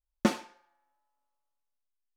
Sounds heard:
snare drum, drum, percussion, musical instrument, music